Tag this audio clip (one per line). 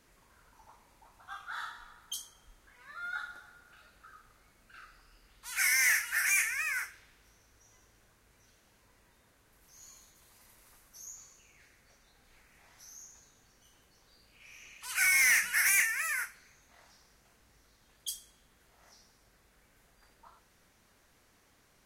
ailuroedus-melanotis
atherton-tablelands
bird
carbird
cat-bird
field-recording
lake-eacham
queensland
rain-forrest
stereo
tropical
tropics